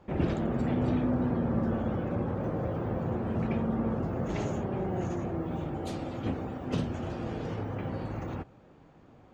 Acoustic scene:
bus